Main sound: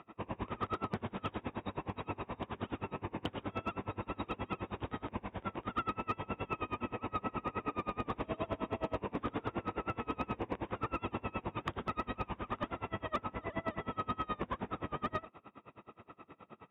mosquito